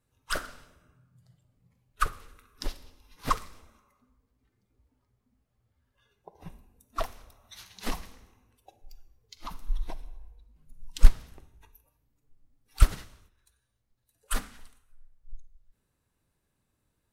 This sound is a katana sword being swung close to the microphone it was recorded in a gym. It was recorded using a Zoom H1 with foam windscreen attached. The clip was cleaned up (removed air condition sound) in Adobe Audition CS6. You can hear some handling of the sword at some points. Some swings have a higher pitch than others but this is the real thing.
sword-slash, swoosh, martial, weapon